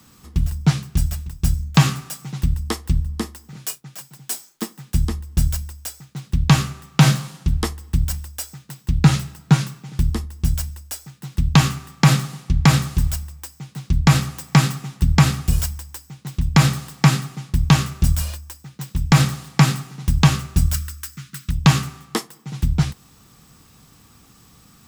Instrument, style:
drum kit, funk